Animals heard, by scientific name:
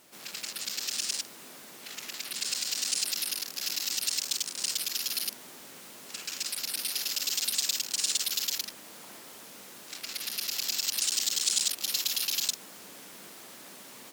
Chorthippus eisentrauti